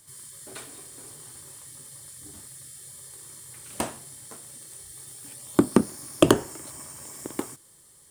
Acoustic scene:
kitchen